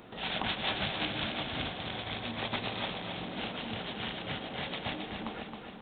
20060614.cheek.scratching.02
sound made scratching my (hairy) cheeks. Sennheiser ME66 >Shure FP24 > iRiver H120 (rockbox) / rascándome mi peluda cara
body, hair, scratching, unprocessed